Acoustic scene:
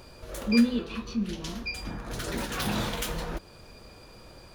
elevator